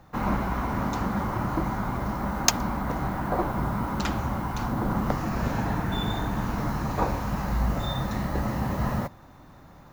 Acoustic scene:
residential area